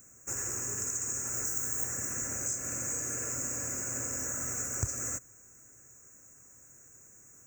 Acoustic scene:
bus